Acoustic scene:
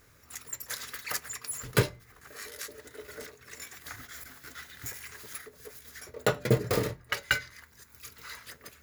kitchen